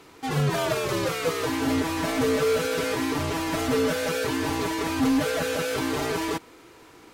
more white noise down